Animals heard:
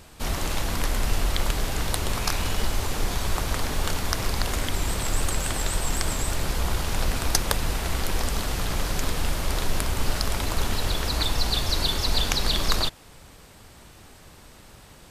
Black-and-white Warbler, Ovenbird, Wood Thrush